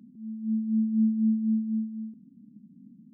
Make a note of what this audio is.
Tremolo
Cheminement:
Création d'un son d'une fréquence de 220Htz et d'une amplitude de 0.8. Application d'un effet Tremolo avec 60% d'humidité. Fondu manuel de l'ouverture et de la fermeture.
Typologie:
Son continu complexe.
Morphologie:
- Masse: son seul complexe.
- Timbre: son terne, froid.
- Grain: lisse.
- Allure: vibrato.
- Dynamique: attaque graduelle.
- Profil mélodique: variation serpentine.